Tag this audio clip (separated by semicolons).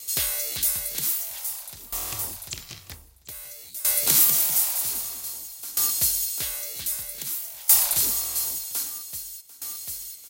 BPM; Bass; Jam; EDM; Free; Synth; Wobble; Backing; Grunge; Rock; Techno; Blues; Loops; House; Classic; Music; Traxis; Guitar; Rap; Dubstep; Beats; Keyboards; Dub